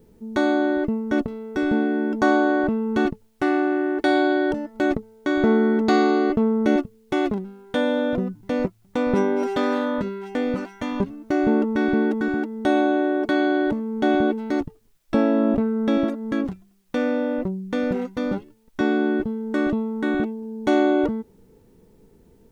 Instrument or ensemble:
acoustic guitar